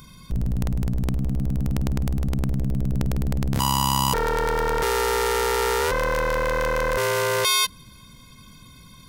Ring Modulator Session LM13700
Simple 4 quadrant multiplier done with a LM13700 and some components